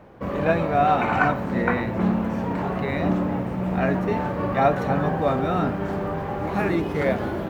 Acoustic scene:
crowded indoor